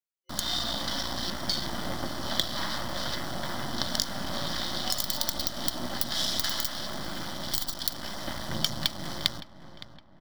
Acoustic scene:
restaurant